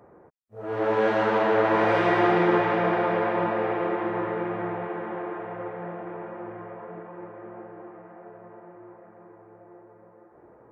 epic brass